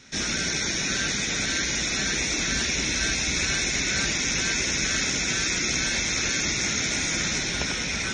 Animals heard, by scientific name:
Psaltoda plaga